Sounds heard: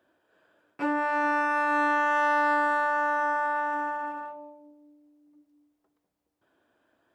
bowed string instrument, musical instrument, music